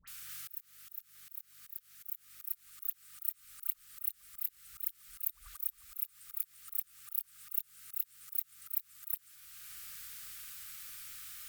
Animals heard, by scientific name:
Platycleis sabulosa